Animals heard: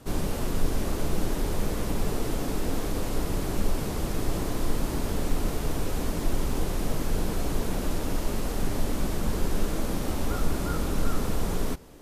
American Crow